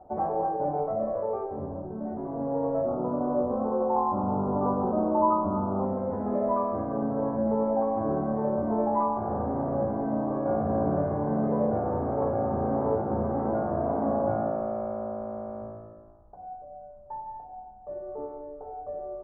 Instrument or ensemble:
solo piano